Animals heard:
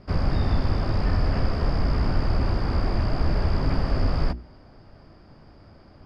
Blue Jay